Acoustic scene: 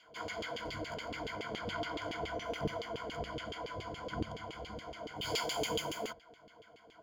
residential area